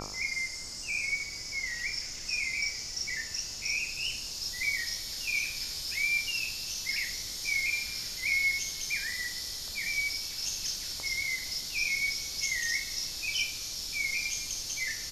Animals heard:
Buff-breasted Wren, Hauxwell's Thrush